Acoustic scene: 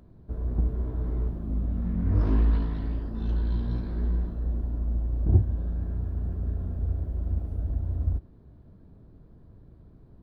car